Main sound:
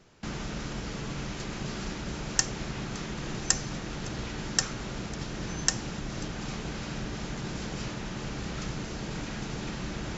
valve